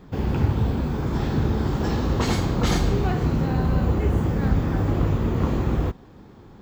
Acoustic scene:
residential area